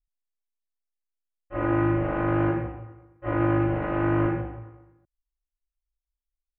i dont know what i did for this sound but it sounds like a shiphorn and it is made from a bottle sound.....